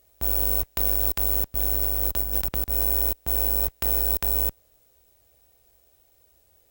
raf ritme 2
inspired by ryoji ikeda, ive recorded the sounding of me touching with my fingers and licking the minijac of a cable connected to the line-in entry of my pc. basically different ffffffff, trrrrrrr, and glllllll with a minimal- noisy sound...